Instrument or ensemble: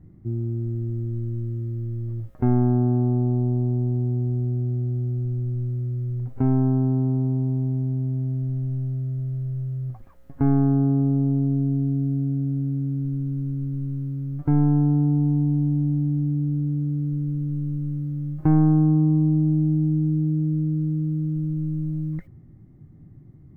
electric guitar